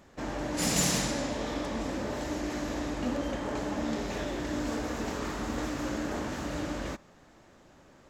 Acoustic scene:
subway station